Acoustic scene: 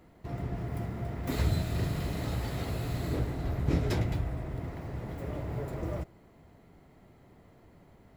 subway